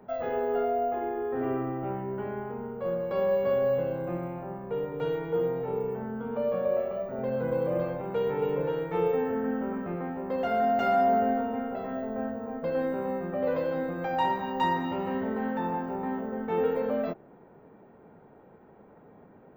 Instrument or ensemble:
solo piano